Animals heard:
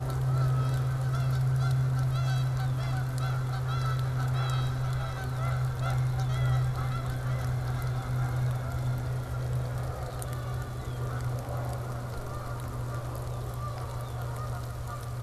Canada Goose, Red-winged Blackbird